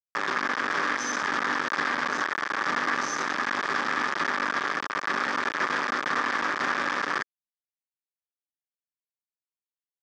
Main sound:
slide rail